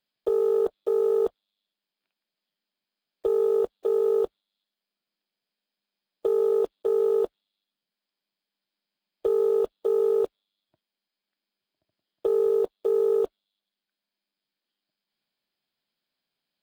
A UK phone tone 6 times.
dial, twice, uk-phone